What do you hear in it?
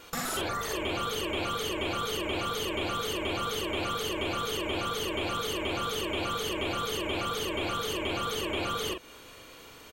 raw epdf
Raw data of a DOS executable file. The result is this strange and curious sound with varied bleeps in a semi-loop.